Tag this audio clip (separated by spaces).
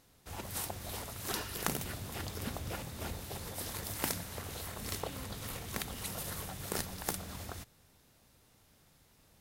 australia australian-fauna field-recording wombat